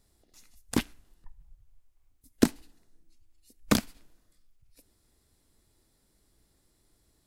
book grabs
Throwing and picking up a book a bunch of times